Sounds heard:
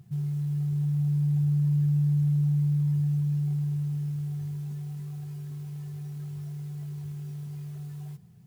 guitar, plucked string instrument, musical instrument, music